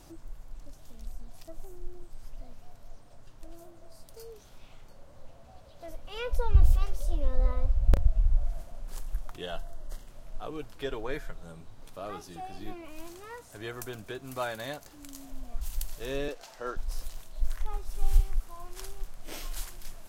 stan backyard banging
my son banging on various things in the backyard
strike, ting, tink, clank, metallic, impact, bang, bonk, ping, hit, metal, percussion, clang, thud